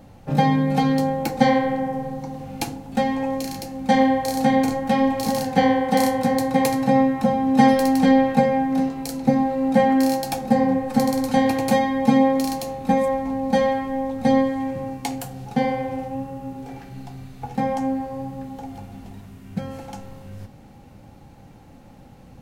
Young Moroccan musician tuning her ud before rehearsal (French Institute, Fez).
Zoom H2
16 bit / 44.100 kHz (stereo)
Fez, Morocco - february 2010